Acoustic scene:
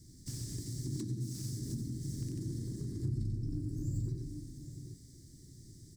elevator